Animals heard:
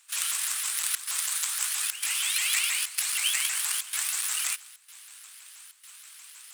American Robin, Black-throated Blue Warbler, Eastern Wood pewee, Pine Warbler, Wood Thrush